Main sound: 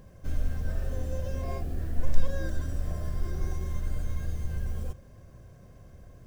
mosquito